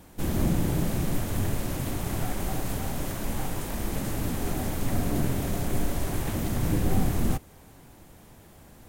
rain thunder2
thunderstorm, thunder-roll, thunder-storm, thunder, strike, storm, field-recording, lightning, thunder-clap, rain, weather